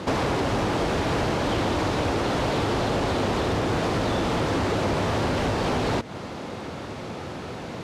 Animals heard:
Blue-headed Vireo, Ovenbird